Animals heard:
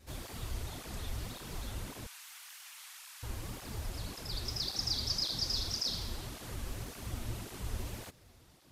Ovenbird